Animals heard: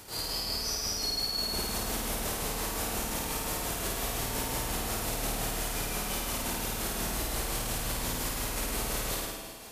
Black-throated Green Warbler, Hermit Thrush